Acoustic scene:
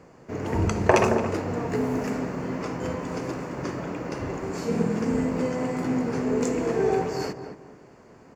restaurant